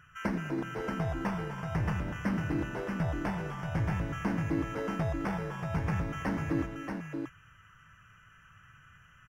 8 bit game loop 001 simple mix 3 short 120 bpm
bpm, 120, gamemusic, 8bit, electro, electronic, synth, 8, bass, 8-bit, loops, gameloop, mario, beat, free, gameboy, drum, bit, 8-bits, music, nintendo, sega, game, loop